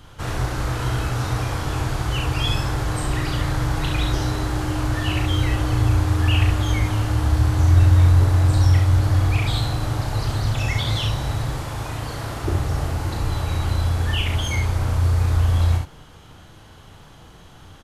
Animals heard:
Black-capped Chickadee, Gray Catbird, Yellow Warbler